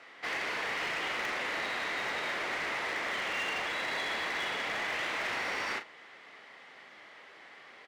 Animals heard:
Black-throated Green Warbler, Hermit Thrush, Winter Wren